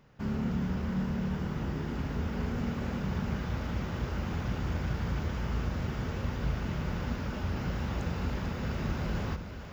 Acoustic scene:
street